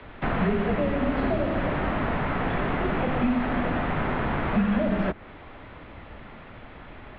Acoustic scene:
subway station